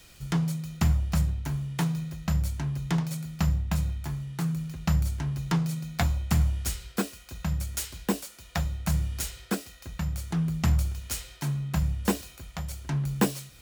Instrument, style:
drum kit, latin